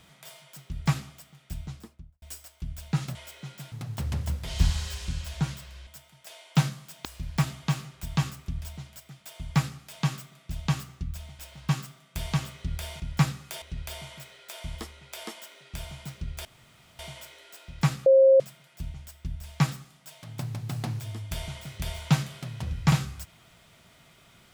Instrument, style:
drum kit, funk